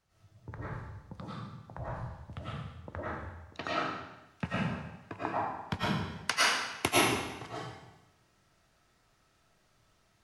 Recording of footsteps on a wooden floor, wearing shoes (Sneaky Petes). I walk from a solid wood floor to a corridor, up a short flight of stairs to another room with a laminated wood floor, then back to the first room. The ambiance changes slightly in the different rooms. I used an SM58 and an iRig Pro on an iPad using Garageband and mastered in Cubase.